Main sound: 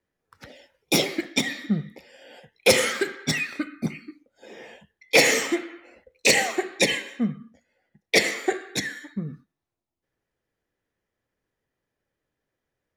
cough